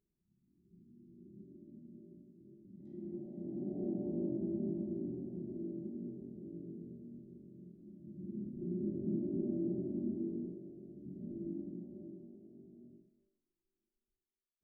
Spring Drum (3)
slow shake of spring drum
drumhead, spring